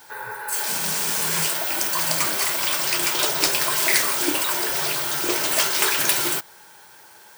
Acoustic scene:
restroom